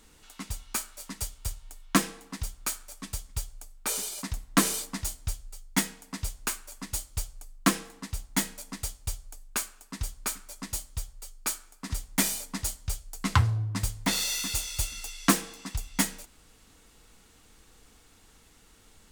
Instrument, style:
drum kit, middleeastern